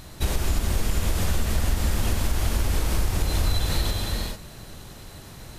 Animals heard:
Black-throated Blue Warbler, Blackburnian Warbler, Eastern Wood pewee